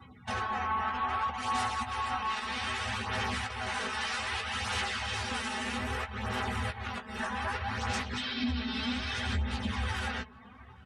Single guitar chord fades out over a monolake-esq background. Background is spectrally processed record crackle, slight movement between channels. Sample ends with two drum hits.